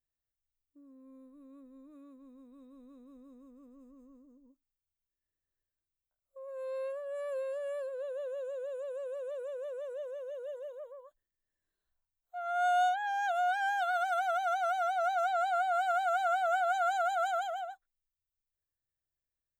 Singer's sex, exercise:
female, long tones